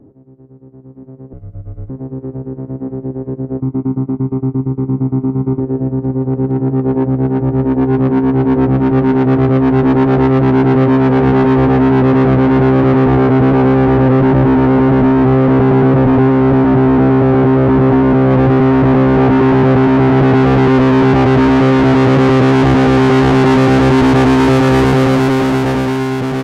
the tongue of dog number 7
space, wave, sounds, radio, SUN, future, star